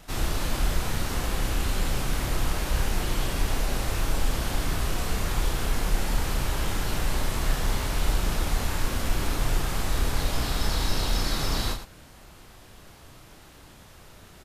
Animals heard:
Ovenbird